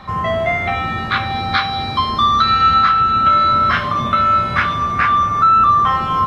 Ice Cream Man
An Ice Cream Truck driving through the neighborhood with it's music playing to attract the attention of children.